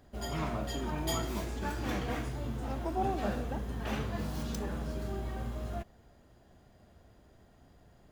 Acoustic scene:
restaurant